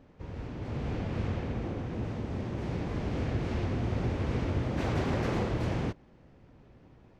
traffic heavy cavernous Brooklyn bridge +trains passby NYC, USA
bridge, Brooklyn, cavernous, heavy, NYC, passby, traffic, trains, USA